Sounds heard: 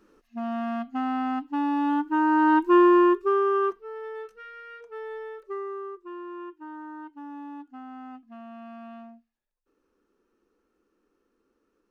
wind instrument and woodwind instrument, musical instrument, music